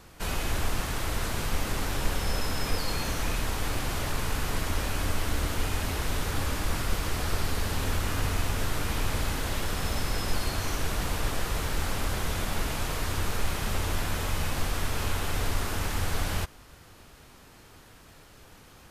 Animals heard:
Black-throated Green Warbler